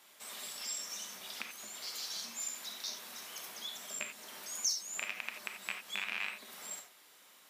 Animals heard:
Tawny-flanked Prinia